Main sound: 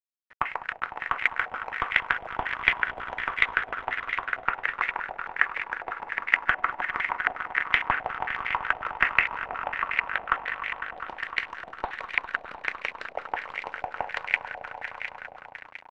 clapping